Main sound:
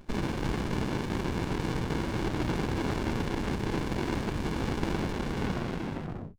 fan